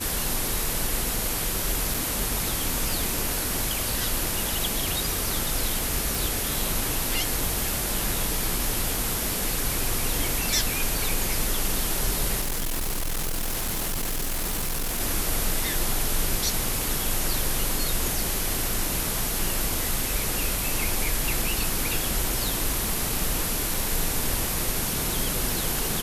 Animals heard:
Hawaii Amakihi, Red-billed Leiothrix, Yellow-fronted Canary